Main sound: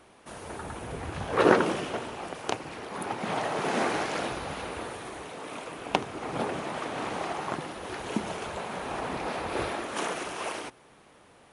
ship or boat